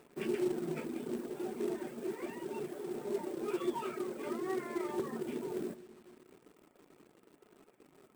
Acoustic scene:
park